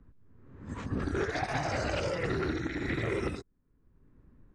A zombie demonic sound. Support me by checking out my podcast: